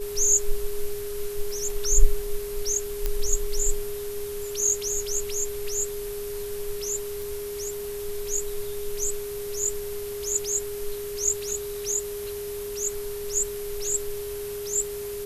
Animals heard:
Gray-crowned Rosy-Finch, White-crowned Sparrow